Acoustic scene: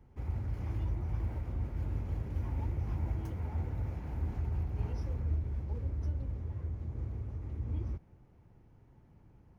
subway